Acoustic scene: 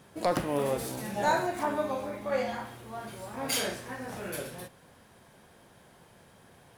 crowded indoor